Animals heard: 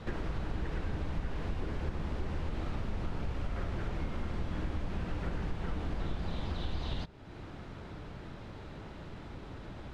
Ovenbird